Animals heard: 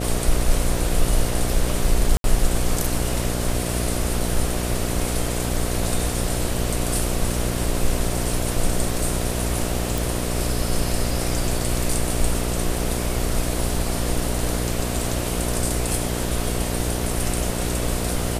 Orange-crowned Warbler